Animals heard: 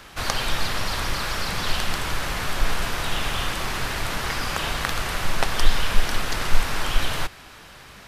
Ovenbird, Red-eyed Vireo